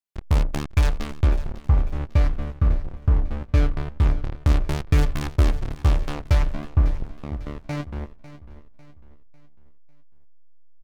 Synth Arpeggio 01
Arpeggio Loop.
Created using my own VSTi plug-ins